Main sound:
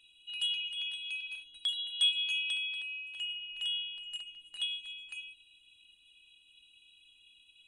bell